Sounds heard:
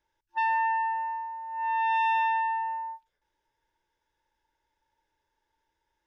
wind instrument and woodwind instrument, musical instrument, music